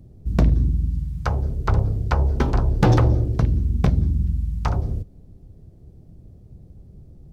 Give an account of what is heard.
continued beat variations on 4 drums, own design.
drums, experimental, music